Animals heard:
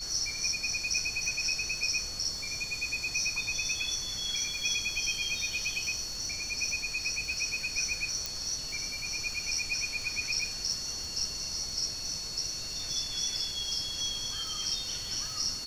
Amazonian Grosbeak, Black-faced Antthrush, Buff-breasted Wren, Screaming Piha